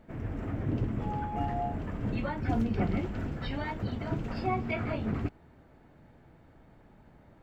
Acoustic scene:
bus